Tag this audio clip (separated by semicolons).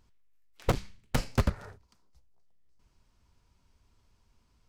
sound-artist; dropping; drop; stupid; fail; fall; problem; breaking